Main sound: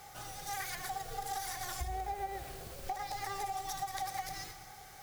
mosquito